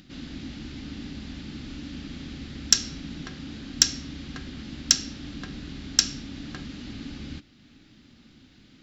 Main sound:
valve